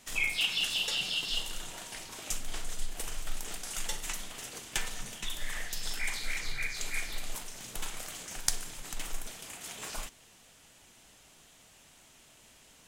20110423 courtyard.rain
birds (Nightingale, Cuckoo among other) singing at some distance, then rain falling inside a patio. Audiotechnica BP4025, Shure FP24 preamp, PCM M10 recorder
birds, drip, field-recording, nature, rain, south-spain, splash, spring